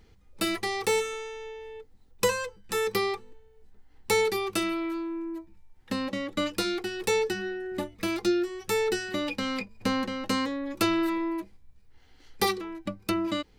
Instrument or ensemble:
acoustic guitar